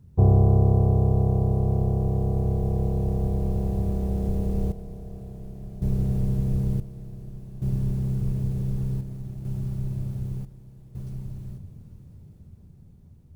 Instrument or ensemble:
grand piano